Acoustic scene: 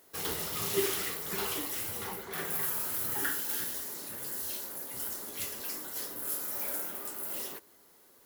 restroom